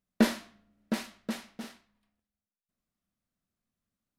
snare - Premier Artist Maple - loose - hit x3
Snare drum hits. Premier Artist Maple snare 14x5.5.
drum, maple, premier, snare, loose